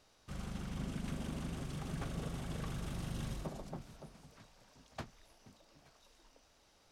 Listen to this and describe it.
Thailand longboat rattly motor on board false start, then start, drive at various speeds, shut off LEFT SIDE OFFMIC RIGHT SIDE ONMIC
boat, field-recording, longboat, motor, onboard, Thailand